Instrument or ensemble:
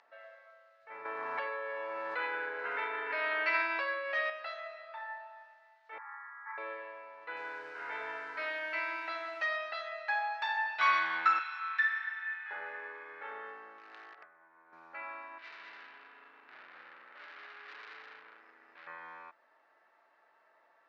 solo piano